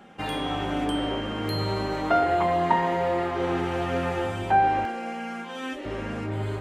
Hide My Time
A bit sad dramatic and suspense movie soundtrack for background
sad, threatening, subtle, orchestral, cinematic, piano, drama, epic, repetition, impending, ascending, 100bpm, suspense, appear, viola, plucked, increasing, sadly, movie, background, film, slow, strings, dramatic